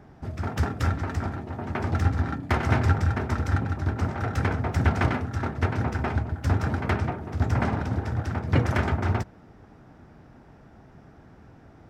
freezer metal rattle banging from inside
banging, freezer, from, inside, metal, rattle